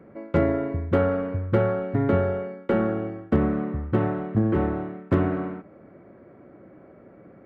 piano pop1 (Amajor-100bpm)
A simple chord progression over the Amajor scale.
Enjoy...
circus, drama, loop, loopable, phantom, piano, theme